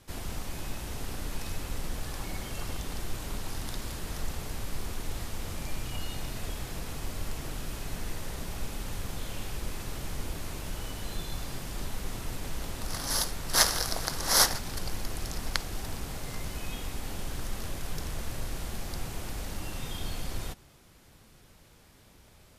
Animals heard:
Hermit Thrush, Red-breasted Nuthatch